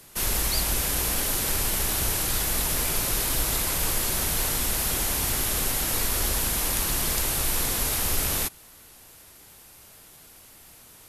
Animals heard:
Hawaii Amakihi